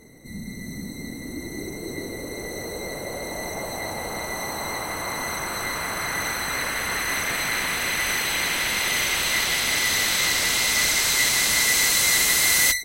A sound effect that could be used for making a suspenseful movie or video or for a suspenseful scene in a movie or video.